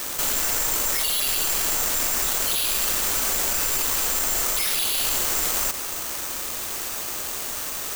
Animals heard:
Red-eyed Vireo